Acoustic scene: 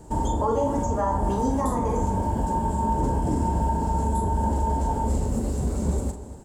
subway